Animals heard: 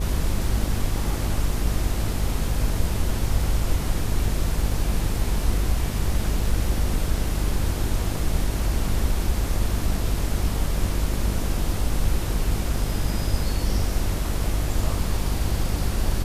Black-throated Green Warbler